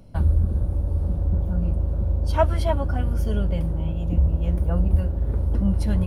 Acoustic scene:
car